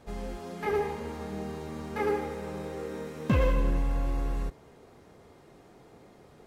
Electro vox x3 - Intro music-
Synths: Ableton live,Kontakt,silenth1-